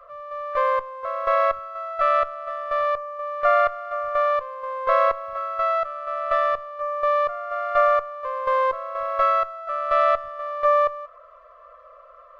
This one is created with Absynth 5 in Bitwig Studio.
5, absynth, bitwig, pad, studio